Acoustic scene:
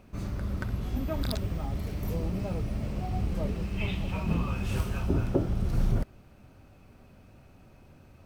bus